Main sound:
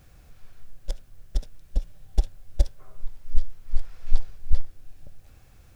mosquito